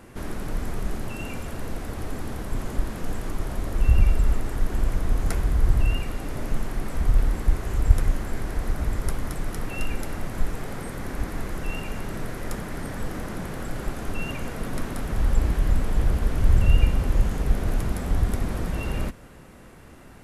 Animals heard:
Tufted Titmouse